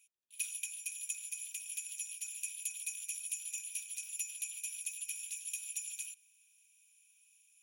Jingle Bells
Sound of Christmas bells
bells, Christmas, cold, freeze, frost, holiday, ice, ringing, Santa, snow, winter, year